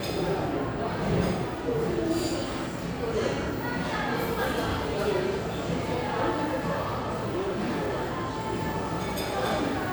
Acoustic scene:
cafe